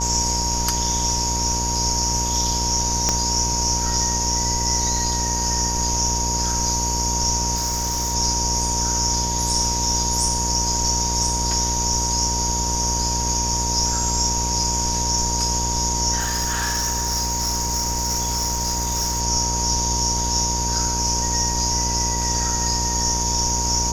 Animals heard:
Black-faced Antthrush, Buff-breasted Wren, Mealy Parrot, unidentified bird